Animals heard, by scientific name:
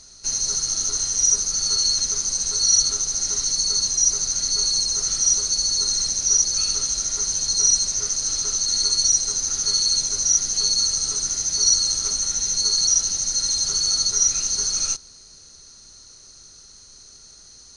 Boana albomarginata, Boana faber, Scinax alter